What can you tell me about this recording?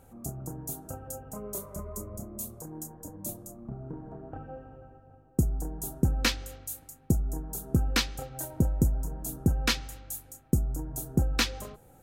Hip hop beat made in FL Studio with stock sounds.
Produced and written by NolyaW
blitz, gulp, hip, hop, instrumental, NolyaW, rap